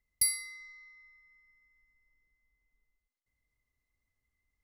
Triangle hard open sound
idiophone, percussion